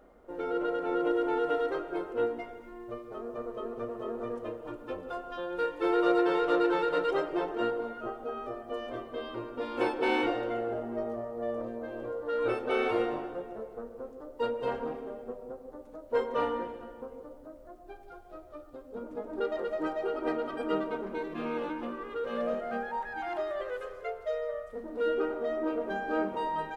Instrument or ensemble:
wind octet